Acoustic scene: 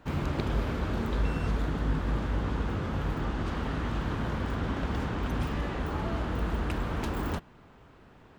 residential area